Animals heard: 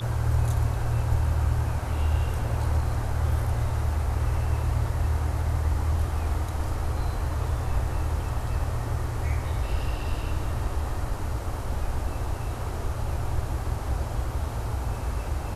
Red-winged Blackbird